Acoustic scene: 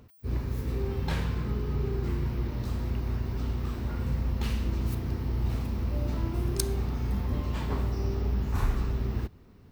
cafe